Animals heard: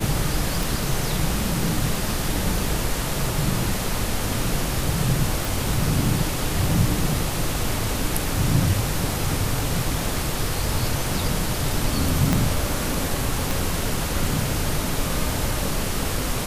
Yellow-rumped Warbler